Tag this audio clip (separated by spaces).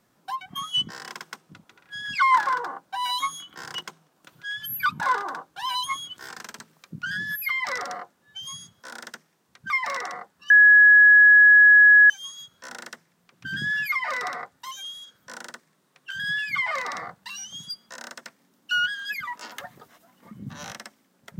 playground squeaks Swing